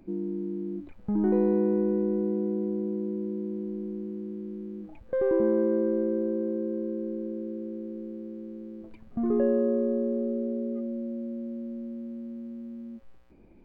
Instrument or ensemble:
electric guitar